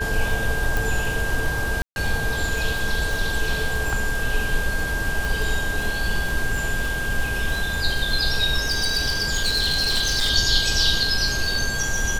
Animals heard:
Black-capped Chickadee, Eastern Wood pewee, Ovenbird, Red-eyed Vireo, Winter Wren